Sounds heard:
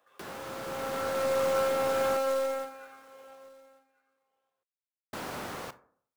boat and water vehicle, vehicle